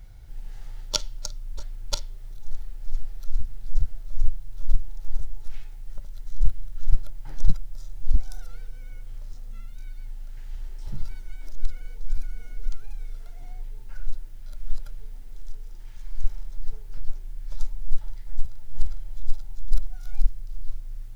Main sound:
mosquito